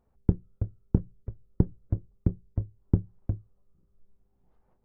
I recorded this , by knocking an object against a big Tupperware so it create more of a hollow spacious sound. The footsteps are very clear therefore these footsteps are for foley for someone walking inside a building of any sort, however the person would be walking on a wooden staircase or floor, because the sound is quite deep and hollow as if someone was walking across a wooden floor.
footsteps, Footsteps-Walking